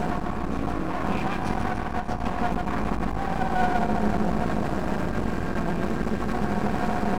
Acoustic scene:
subway